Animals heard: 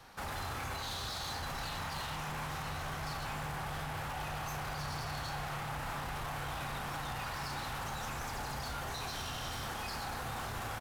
Hairy Woodpecker, Red-winged Blackbird, Warbling Vireo, Yellow Warbler